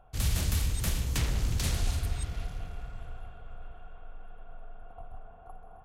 Apocalypse Runner (perc)
NI's Damage kit, and Evolve Mutations sequenced in Maschine with added effects, mainly being pitch env. saturation and reverb.
Action, Apocalypse, Cinematic, Dark, Dramatic, Film, Orchestral, Percussion, Simple